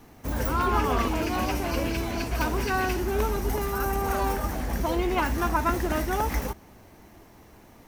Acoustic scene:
park